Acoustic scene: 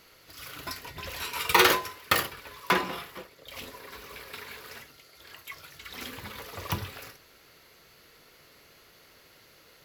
kitchen